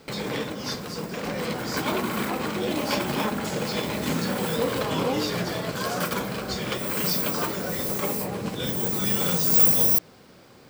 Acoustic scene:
crowded indoor